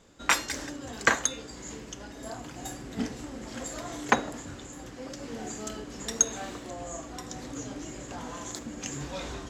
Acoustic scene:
restaurant